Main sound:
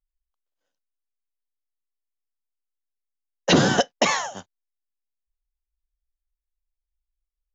cough